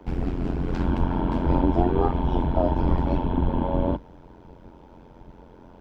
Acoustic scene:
subway